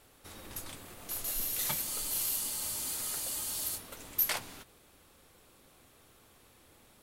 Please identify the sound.
Usine-3-machines-récentes
Sounds recorded a few years ago in Le Mans. Semi automated line for car parts production.
mechanical, industrial, machinery, factory, plant, france, machine